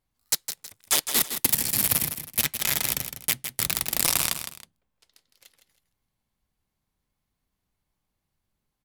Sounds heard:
packing tape and duct tape, domestic sounds and home sounds